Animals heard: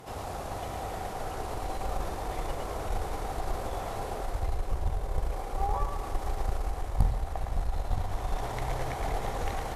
Canada Goose, Red-winged Blackbird